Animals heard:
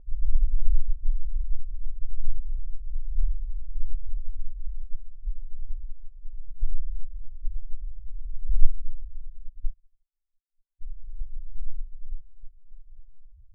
Hawaii Amakihi, House Finch